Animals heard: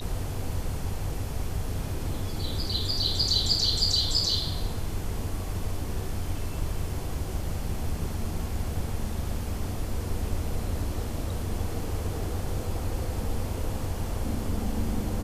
Ovenbird